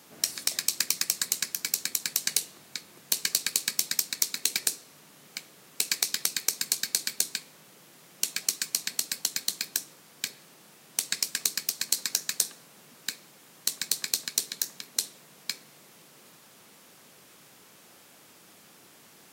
mySound GWAEtoy felt tip pens
Etoy, colour, mySound, texture